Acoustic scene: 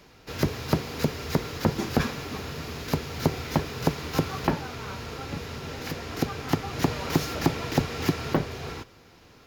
kitchen